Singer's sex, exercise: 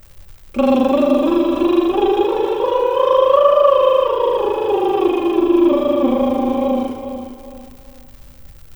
female, scales